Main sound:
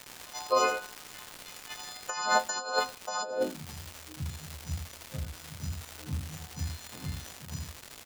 cough